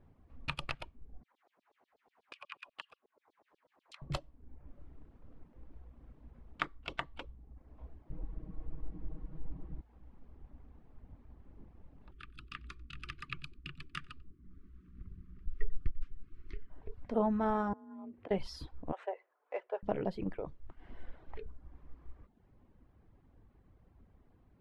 Mechanical keyboard clicking. Different keys (1)
Keycap Clicks 1 cherry mx clear switch
Mechanical keyboard clicking. Different keys
Cherry mx clear mechanical switches
The Cherry MX Clear switch is a medium stiff, tactile, non-clicky mechanical keyboard switch in the Cherry MX family.
The slider is not actually clear but colourless (in effect, translucent white). The word Clear is Cherry's own designation to distinguish it from the older Cherry MX White which is a clicky switch. Older types of the "white" also have translucent white sliders and are therefore visually indistinguishable from clears.
The Cherry MX Tactile Grey switch is used for space bars in keyboards with Cherry MX Clear switches. It has a similarly-shaped stem but a stiffer spring.
MX Clear is reported to have first appeared in 1989; however, it was included in a March 1988 numbering system datasheet for MX switches so it is assumed to have been in production in 1988 or earlier.
cherry, clear, clicking, clicks, key, keyboard, keycaps, mechanical, mx, switches